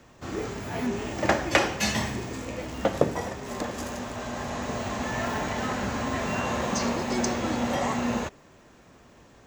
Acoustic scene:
crowded indoor